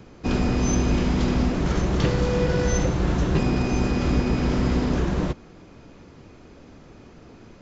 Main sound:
slide rail